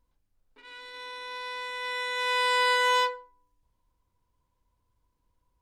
Violin - B4 - bad-dynamics-crescendo
Part of the Good-sounds dataset of monophonic instrumental sounds.
instrument::violin
note::B
octave::4
midi note::59
good-sounds-id::1846
Intentionally played as an example of bad-dynamics-crescendo
single-note, neumann-U87, multisample, violin, good-sounds, B4